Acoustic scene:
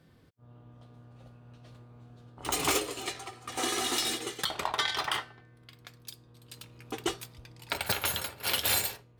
kitchen